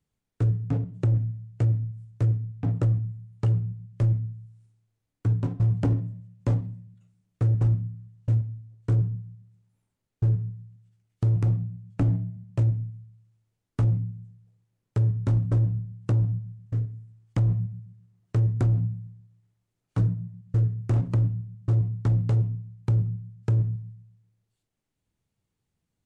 I needed a 17th century drummer. Sort of in the style of Evil Dead "Army of Darkness" but without all the surrounding noise. This is actually a Tanzanian drum (from the 1970's), recorded with a Zoom H2Next and post processed in Audacity. It is slightly pitched down and limited with Waves L1.